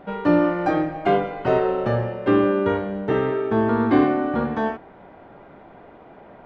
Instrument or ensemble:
solo piano